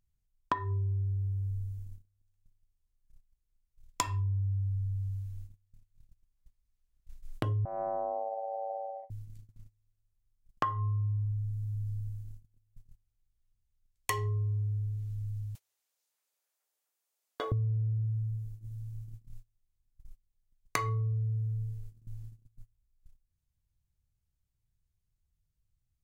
Bass Marima Hits
Bass Marimba hits, from low to high. Soft mallet, fingered and hard mallet hit for each pitch
bass-marimba, marimba-hits, percussion